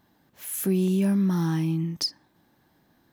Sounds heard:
female speech and woman speaking, speech, human voice